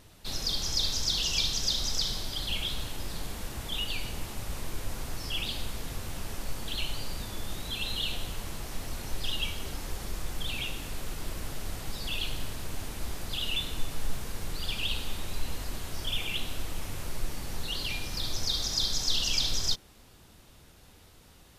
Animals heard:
Eastern Wood pewee, Ovenbird, Red-eyed Vireo, Yellow-rumped Warbler